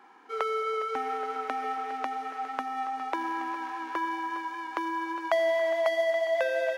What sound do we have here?
Ambient Melody
Ambient guitar melody layered with multiple other sounds. 110bpm
ambient, chillstep, guitar, melody